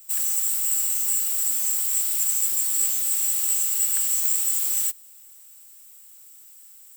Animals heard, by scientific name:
Helicocercus triguttatus